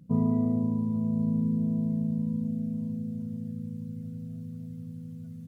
Aadd2 thin strs
Standard open Aadd2 chord but the only strings played are the E (1st), B (2nd), and G (3rd). Up strum. If any of these samples have any errors or faults, please tell me.
clean, nylon-guitar, open-chords